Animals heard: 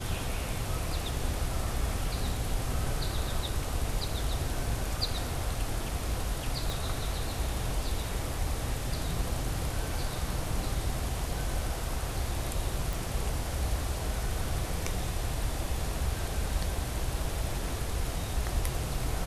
American Goldfinch, Scarlet Tanager